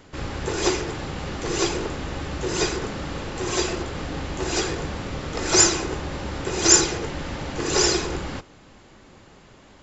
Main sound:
slide rail